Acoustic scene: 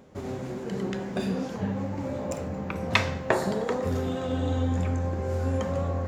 restaurant